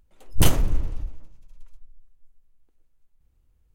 Locker Slam 2
Slamming of a metal locker.
Locker, metal, slam